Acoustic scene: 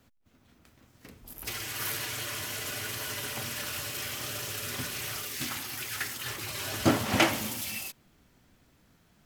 kitchen